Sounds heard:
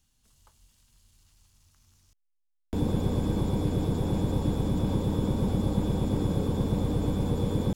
coffee machine, microwave